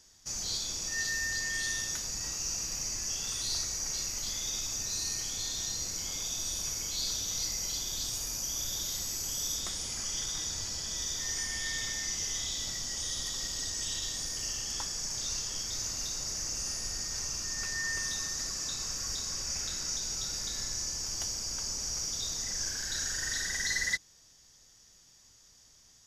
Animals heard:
Cinereous Tinamou, Cinnamon-throated Woodcreeper, Rufous-fronted Antthrush, unidentified bird